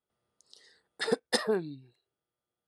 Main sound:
throat clearing